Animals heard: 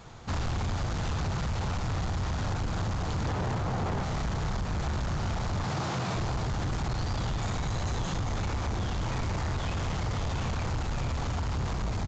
Eastern Wood-Pewee, Northern Cardinal